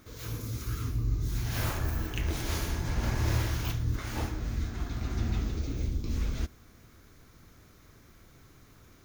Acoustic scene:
elevator